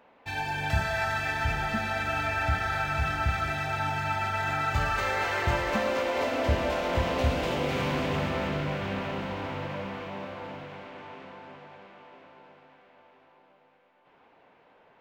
Years lost
Free soundtrack/ambient for using with various type of movies.The tone is almost grainy with influence of 70-80 progressive music.
progressive, classic, 80, 70, machine, lost, background, roman, civilization, time, atmosphere, grainy, ambient